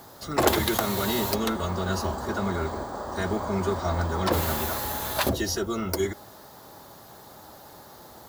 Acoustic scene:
car